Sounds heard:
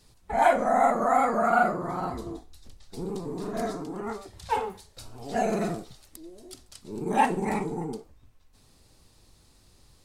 growling, dog, domestic animals and pets, animal